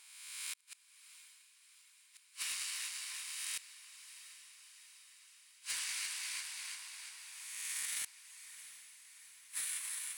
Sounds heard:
rattle (instrument), percussion, musical instrument, music